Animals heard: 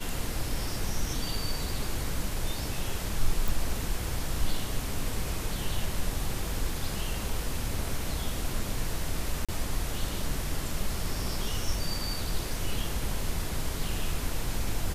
Black-throated Green Warbler, Red-eyed Vireo